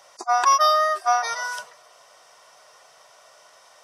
toy saxophone (2)
Sound of a toy which i recorded in a toyshop using the mic on my phone. Chopped, cleaned and normalized in Adobe Audition.
lofi, saxophone, toy